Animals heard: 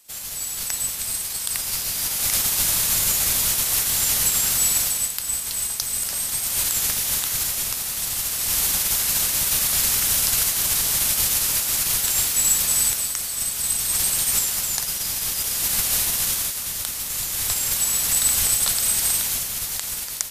Golden-crowned Kinglet, Yellow-rumped Warbler